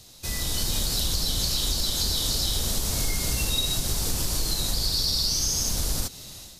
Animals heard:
Black-throated Blue Warbler, Hermit Thrush, Ovenbird, Red-eyed Vireo